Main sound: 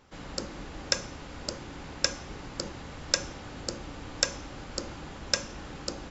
valve